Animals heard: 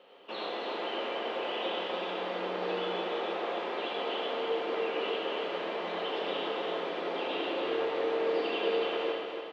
Red-eyed Vireo